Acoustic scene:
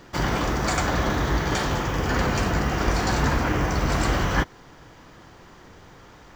residential area